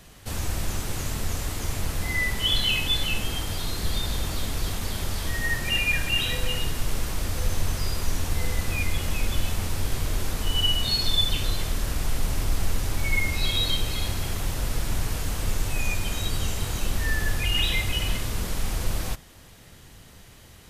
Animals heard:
Black-and-white Warbler, Black-throated Green Warbler, Hermit Thrush, Mourning Dove, Ovenbird